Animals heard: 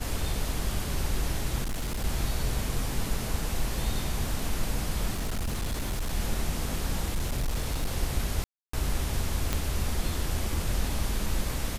Hermit Thrush